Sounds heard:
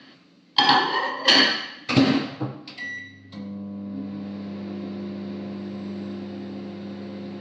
cutlery dishes, microwave